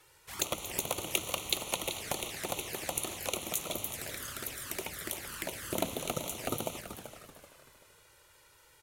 Rain dropping on various textures, recorded with a Zoom H5.
dropping, weather, drops, wet, texture, rain